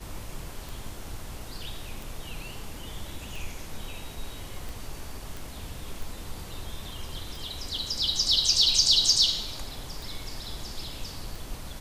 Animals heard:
Ovenbird, Red-eyed Vireo, Scarlet Tanager, White-throated Sparrow